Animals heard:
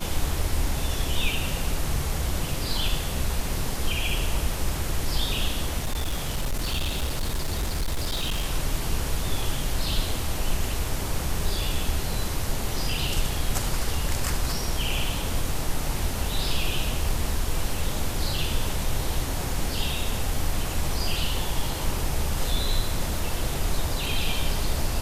Blue Jay, Hermit Thrush, Ovenbird, Red-eyed Vireo